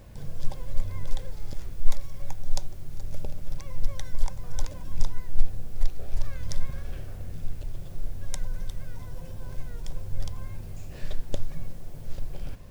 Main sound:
mosquito